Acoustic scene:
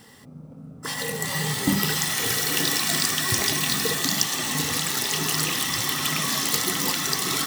restroom